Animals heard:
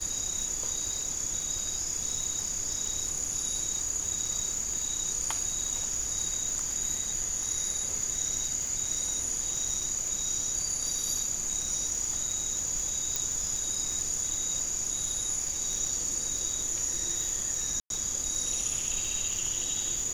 Amazonian Barred-Woodcreeper, Striped Woodcreeper, unidentified bird